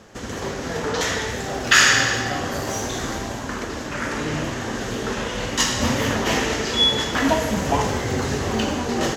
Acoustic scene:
subway station